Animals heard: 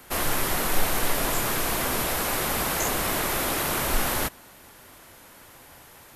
unidentified bird